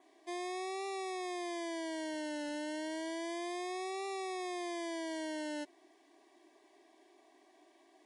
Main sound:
crying